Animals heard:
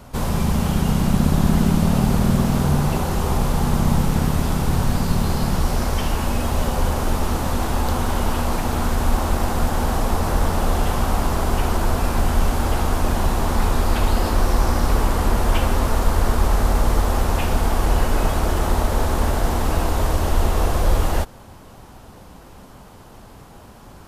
Common Grackle, Hermit Thrush, Northern Parula